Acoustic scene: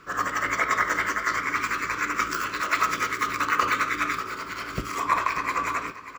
restroom